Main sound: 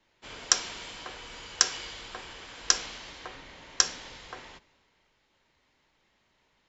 valve